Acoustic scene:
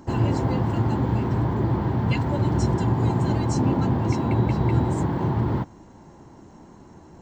car